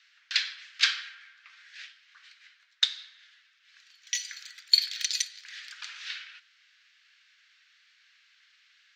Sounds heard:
door open close, footsteps, keychain, light switch